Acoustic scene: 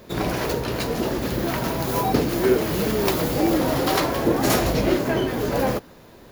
crowded indoor